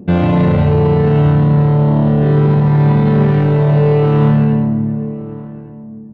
FORF Main Theme Strings 01
trailer, movie, epic, orchestral, strings, cinematic, soundtrack